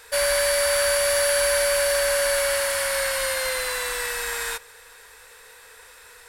Turning on and off dremel and increasing and reducing engine speed. Recorded with Zoom H1.
Ligando e desligando micro retífica e aumentando e reduzindo a velocidade do motor. Gravado com Zoom H1.